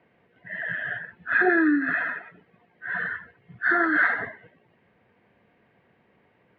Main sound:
sigh